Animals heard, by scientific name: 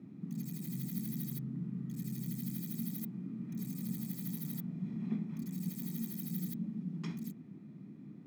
Parnassiana parnassica